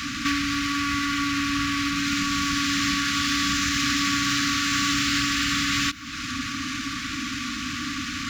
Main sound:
fan